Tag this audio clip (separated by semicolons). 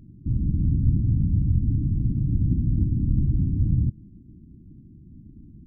drowning; film; submarine; submerge; swimming; underwater; water